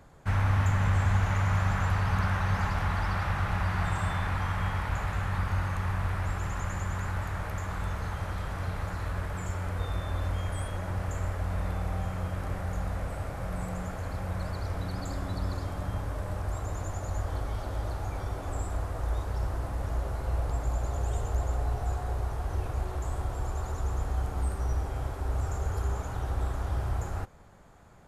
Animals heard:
Black-capped Chickadee, Common Yellowthroat, Northern Cardinal, Song Sparrow